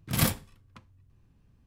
kitchen utensils 04
rummaging through a kitchen drawer
recorded on 16 September 2009 using a Zoom H4 recorder
kitchen, cutlery, silverware, rummaging